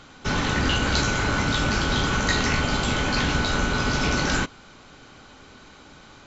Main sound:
pump